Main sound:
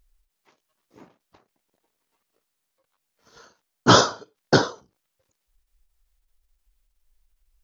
cough